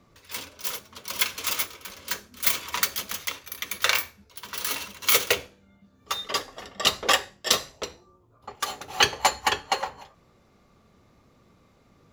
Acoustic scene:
kitchen